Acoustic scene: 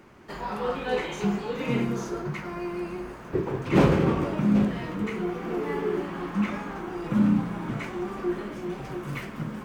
cafe